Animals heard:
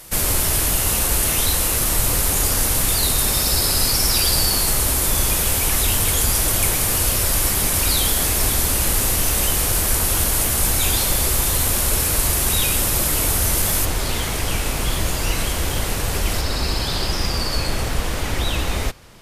Black-headed Grosbeak, Cassin's Vireo, Orange-crowned Warbler